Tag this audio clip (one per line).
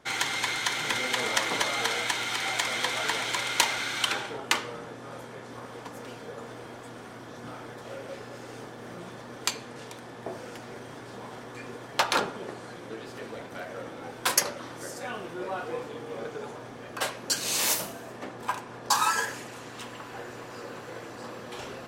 barista
cappucino
coffee
espresso
shop